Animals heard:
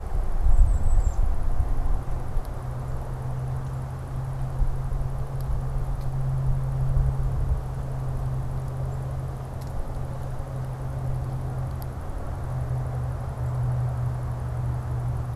Golden-crowned Kinglet